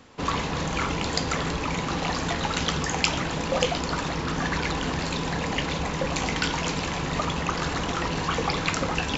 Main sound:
pump